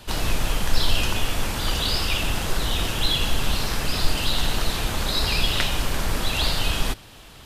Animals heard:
Red-eyed Vireo